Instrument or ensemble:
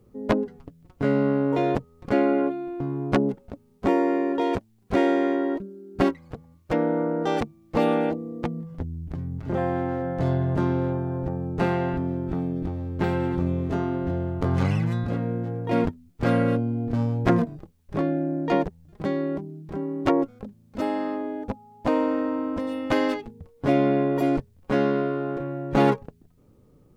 acoustic guitar